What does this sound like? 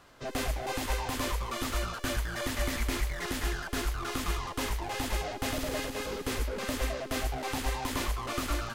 This sample was inspired by Flick3r's Nephlim Sample.I Used TS 404,3OSC and Buzz Generator for this.EDIT: This Sound was done with FL-Studio 6. XXLThanks to Flick3r,his Sounds keep me inspired!!!